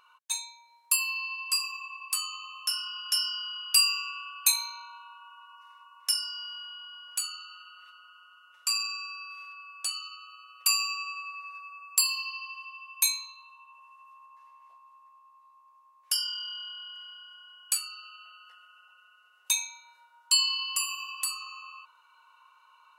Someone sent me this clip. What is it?
Various Sounds of a glockenspiels and jingle bells made by dusan Petko from Slovakia. Recorded in his workroom. Zoom H1.
slovakia, jingle-bells